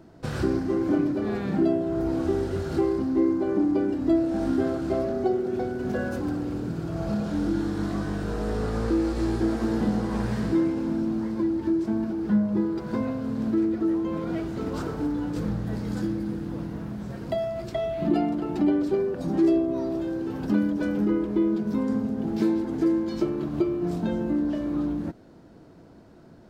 Paris Christmas Street Ambience (harpist, people, cars)
A little snippet recorded of a street musician playing the harp near Christmastime in Paris.